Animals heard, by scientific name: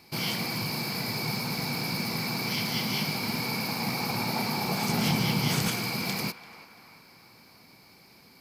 Pterophylla camellifolia